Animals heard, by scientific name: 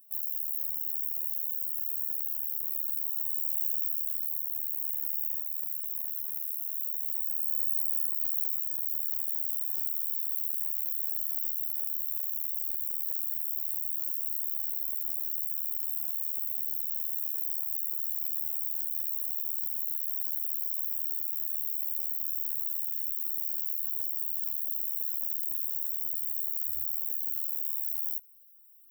Roeseliana roeselii